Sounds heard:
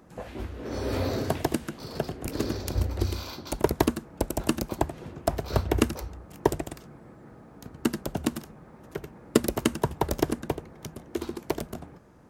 keyboard typing